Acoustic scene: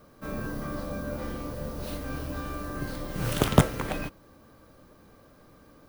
elevator